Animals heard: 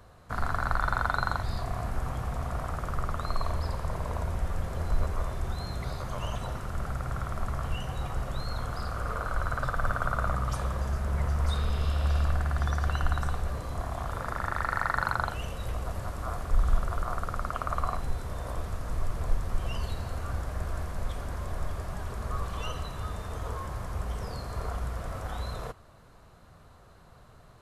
Canada Goose, Common Grackle, Eastern Phoebe, Red-winged Blackbird, unidentified bird